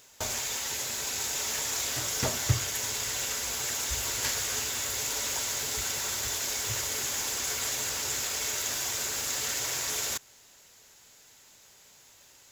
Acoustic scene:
kitchen